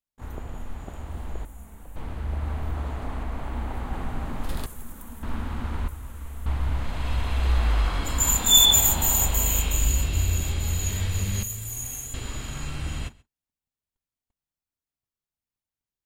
london traffic
recorded with m-audio and soundman mics near bayswater.
ambiance, city, london, traffic